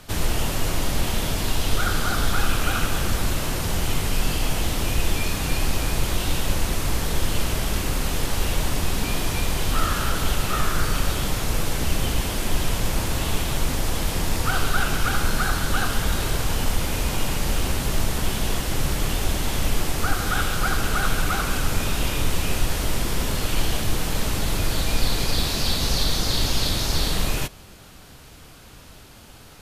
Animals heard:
American Crow, Ovenbird, Red-eyed Vireo, Tufted Titmouse